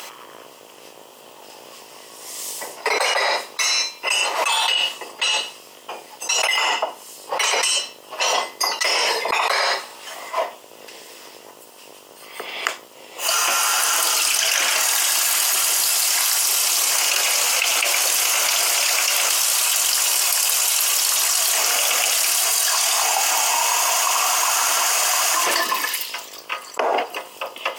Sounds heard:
cutlery dishes, running water